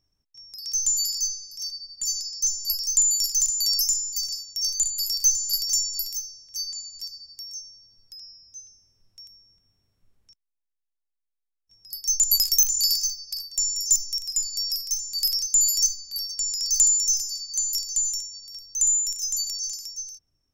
This is the recording of me while moving a little windchimes.
Line input;